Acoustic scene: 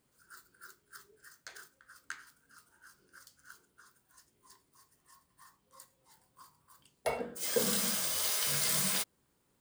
restroom